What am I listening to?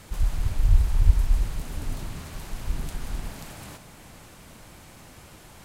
Raining lightly
Light rain with slight signs of oncoming thunder.